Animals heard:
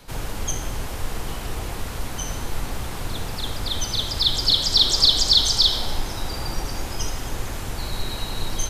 Ovenbird, Rose-breasted Grosbeak, Winter Wren